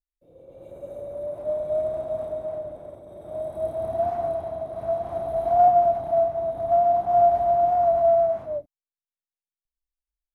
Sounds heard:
wind